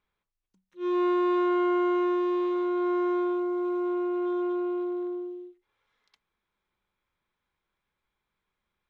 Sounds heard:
wind instrument and woodwind instrument, musical instrument, music